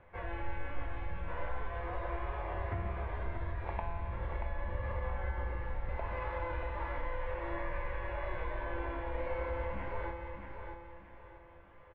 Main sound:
mosquito